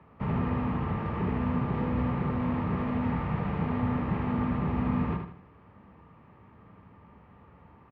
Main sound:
slide rail